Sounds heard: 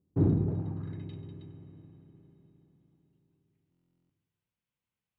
slam, door, domestic sounds and home sounds